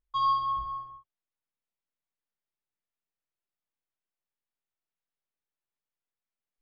Single hit with the clapper on a handbell, compressed and equalized with the intention of creating a lift bell sound effect.
If you use this sound I would love it if you could send me a message saying what you did with it.
bell, ding, elevator, handbell, lift